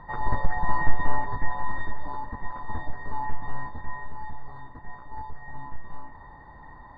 Alien Alarm
This is some ambience sound capture from Serum well the default preset that came with. I resample'd it with some reverb and Lo-FI Delay effect bring the octave down making some sound sort of alien like alarm.
Ambience, Attack, Creature, disc, documentary, dream, dreamlike, Dry, Effect, evil, fantasy, Growl, Hit, Horror, monster, Mystery, Original, psychedelic, Roar, Scary, science, Sci-Fi, Sound, soundscapes, spacious, ufo, vibrating, Zombie